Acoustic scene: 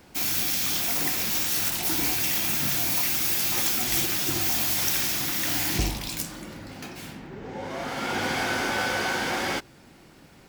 restroom